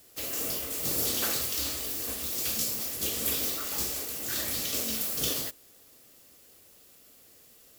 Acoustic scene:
restroom